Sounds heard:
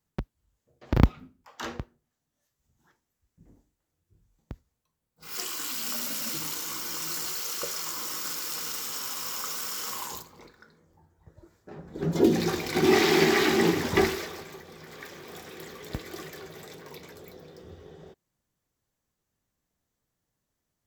door open close, running water, toilet flushing